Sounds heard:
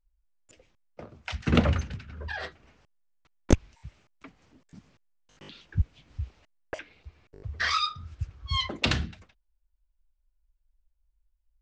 footsteps, wardrobe drawer open close